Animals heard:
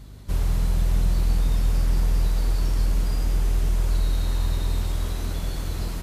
Winter Wren